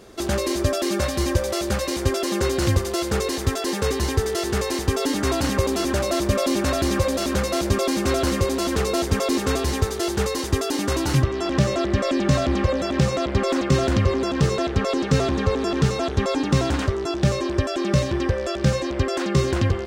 first track made with renoise sequencing hardware. drums are from yamaha rx11v. fun lil jam
303, acid, bells, braindance, dance, electro, electronic, fun, happy, hardware, jam, jump, loop, magical, mc505, oldschool, rave, renoise, rephlex, rx11, spiderlips, synth, techno, upbeat, wisp, x0xb0x